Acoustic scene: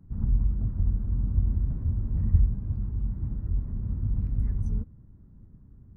car